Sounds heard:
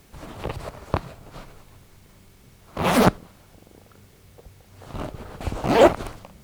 zipper (clothing), domestic sounds and home sounds